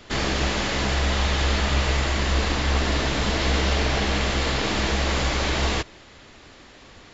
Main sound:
fan